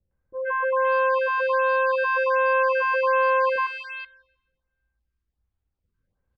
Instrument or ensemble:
accordion